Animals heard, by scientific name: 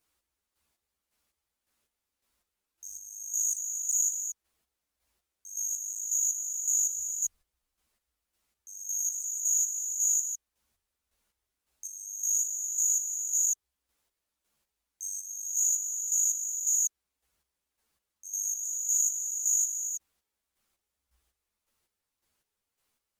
Pteronemobius heydenii